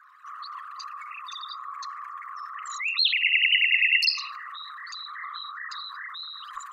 birds singing in a spring afternoon in countryside close to Vada. There may be audible traces of wind noise, cars and children voices in the background